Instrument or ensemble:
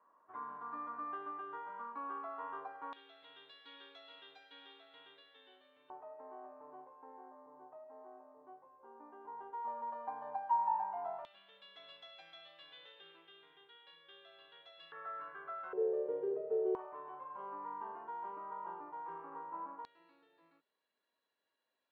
solo piano